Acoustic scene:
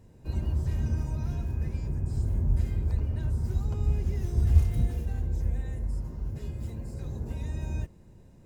car